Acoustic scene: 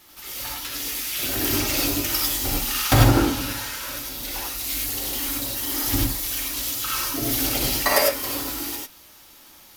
kitchen